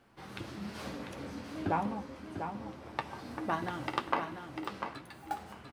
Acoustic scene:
restaurant